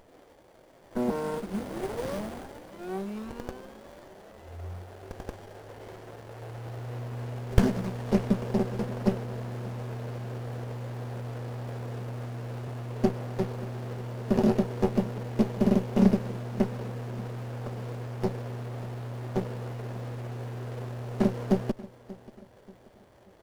Samsung T166 - 7200rpm - FDB
A Samsung hard drive manufactured in 2007 close up; spin up, writing, spin down.
This drive has 3 platters.
(hd501lj)
motor, disk, hdd, drive, rattle, hard, machine